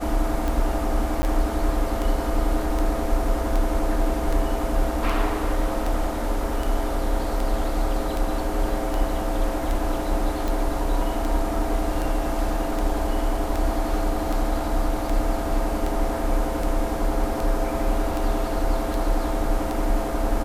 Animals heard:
Common Yellowthroat